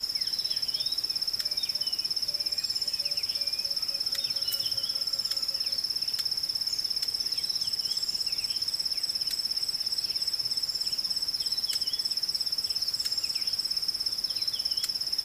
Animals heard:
Klaas's Cuckoo